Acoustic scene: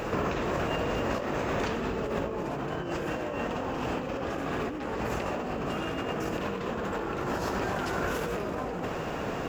crowded indoor